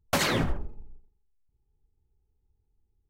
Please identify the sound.
Recreated Star Wars Blaster
videgame, Shoot, Rikochet, Gunshot, Fire, SciFi, Pulse, Light, Rifle, Laser, Bang, Loud, Machine, Pew, Wars, Blaster, Shot, Heavy, Gun, Star